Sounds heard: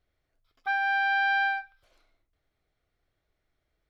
wind instrument and woodwind instrument, musical instrument, music